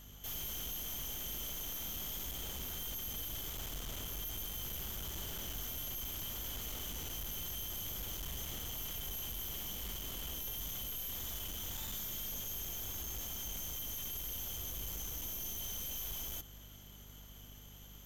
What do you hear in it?
Bako National Park, Borneo Island, Rain Forest Ambience daytime 01.10.2013 Roland R-26 OMNI Mics
Recording made with Roland R-26 OMNI Mics at Bako National Park, Borneo Island, Rainforest ambience during daytime of 01.10.2013
Very loud cicadas included)
Borneo, cicadas, tropical, rainforest, exotic, Malaysia, field-recording, insects, jungle, ambience, loud